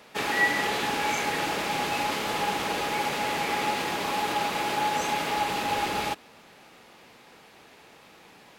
Loudest test of Sirenes this year in Bratislava, Slovakia as I heard through opened window. Recording is slightly windy. I used Nagra Ares-M with red mic.